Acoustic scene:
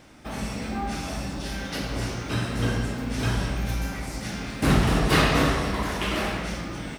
cafe